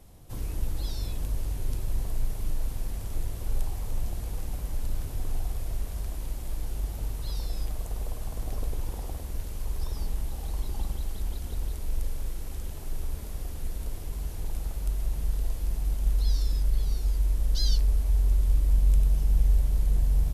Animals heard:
Hawaii Amakihi